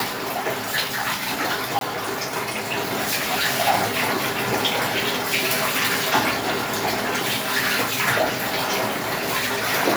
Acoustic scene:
restroom